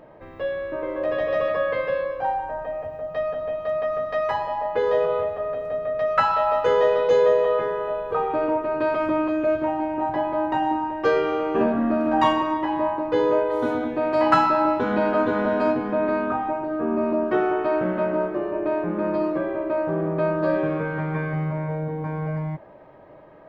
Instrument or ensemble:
solo piano